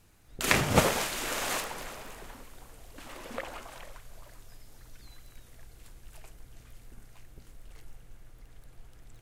POOL CANONBALL DIVE 1
-Canon-ball into backyard pool
canonball, canon-ball, pool, waves, splashing, canon, swimming, dive, splash, swim, diving, water